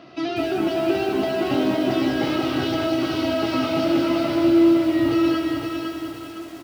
Experimental guitar Improvisation in loop machine (lo-fi)
This is instrumental Improvisation in Dm tonality which was record in real-time, when I plaed in electric guitar through ELECRTO-HARMOX DOUEBLE MUFF, BOSS BF-2, YOJO DIGITAL DELAY, BOSS FRV-1 and BOSS RC 20 loop-machine.
Some experiment sketch.
Dm-chord, Improvisation, Loop, chord, delay, distorted, distortion, echo, electric, electric-guitar, experiment, fuzz, guitar, instrumental, lo-fi, music, overdrive, power-chord, reverb, riff, rock, sketch, solo